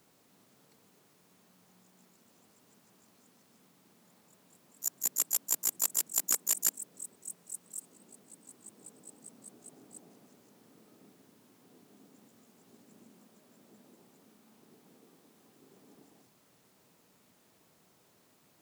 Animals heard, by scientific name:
Pholidoptera aptera